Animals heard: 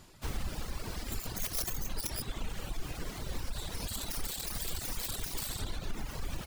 Brown Creeper, Ovenbird, Pine Warbler